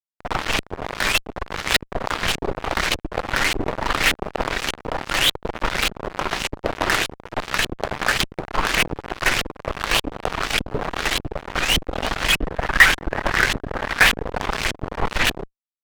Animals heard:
Apapane, Iiwi, Omao